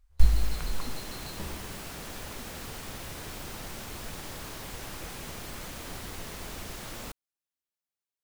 doggy glitch3
lowercase minimalism quiet sounds
minimalism, quiet, sounds